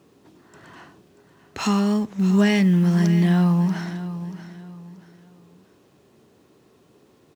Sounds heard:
female speech and woman speaking, speech, human voice